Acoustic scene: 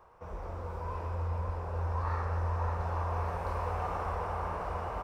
residential area